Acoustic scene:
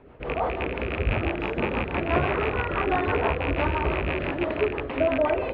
crowded indoor